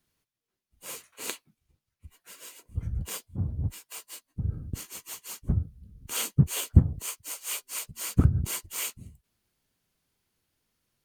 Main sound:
sniff